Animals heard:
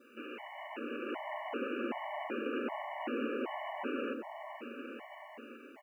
Hermit Thrush